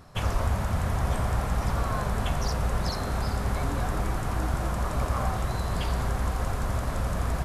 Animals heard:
Tree Swallow